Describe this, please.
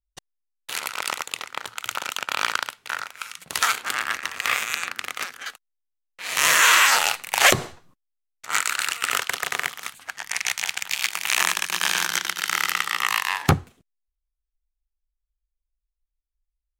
Rubber Stretch Rip 1
Ripping-stretching-rubber.Many uses from comedy to horror Live recording on Audio-technica 40 series Studio Mic Many variations. Natural room reverb.
balloon, breaking, creak, door, elastic, horror, latex, pull, rip, ripping, Rubber, sinuose, squeak, stretch, stretching, tear, wood